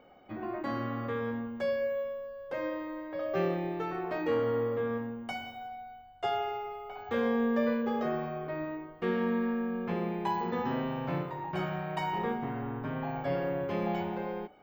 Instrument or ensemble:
solo piano